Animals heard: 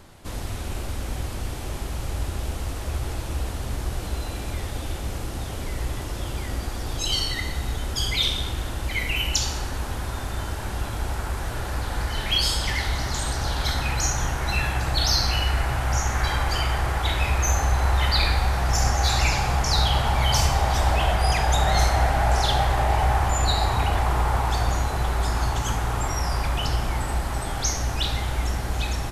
Chestnut-sided Warbler, Gray Catbird, Ovenbird